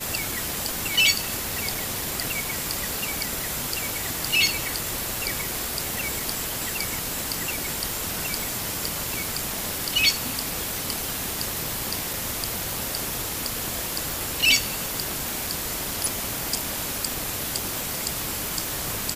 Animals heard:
Fork-tailed Drongo